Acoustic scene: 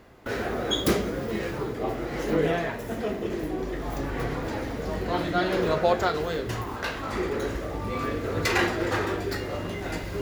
restaurant